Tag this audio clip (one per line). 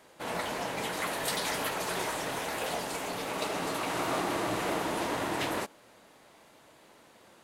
mar
ocean